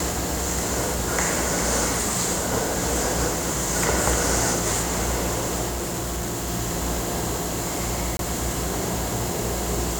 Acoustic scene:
elevator